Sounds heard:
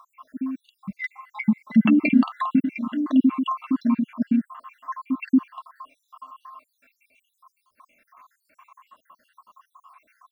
marimba and xylophone, mallet percussion, percussion, musical instrument, music